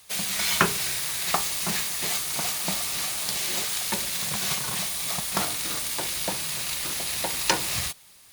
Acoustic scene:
kitchen